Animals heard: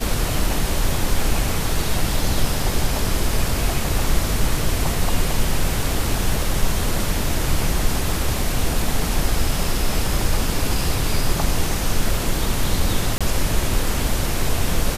Pine Warbler